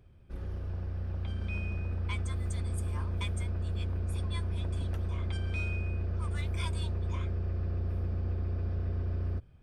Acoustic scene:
car